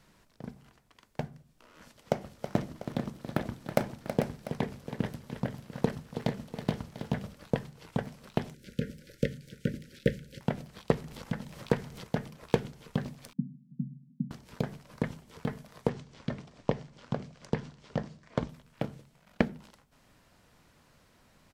ceramic 18c trekkingboots run
Running on ceramic tiles: low sneakers. Recorded with a ZOOM H2 in a bathroom of a house, normalized with Audacity.